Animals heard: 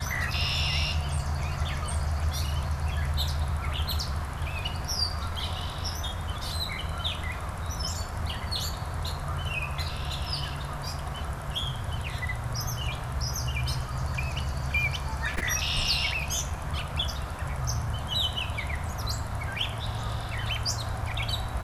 Gray Catbird, Red-winged Blackbird, Swamp Sparrow